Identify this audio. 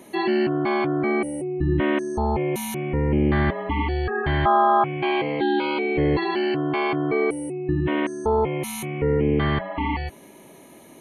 A shuffled and heavily processed sample from the spectrum synth room in Metasynth. It is completely smoothed and normalized then sped up, it is nearly impossible to tell it is made from a female voice. The original input was myself singing part of the song Strangest Thing by Clare Maguire.